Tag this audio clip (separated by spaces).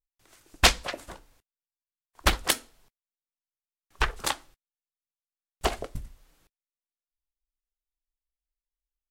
paper book thud carpet drop